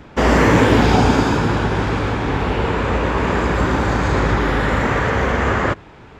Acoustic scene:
street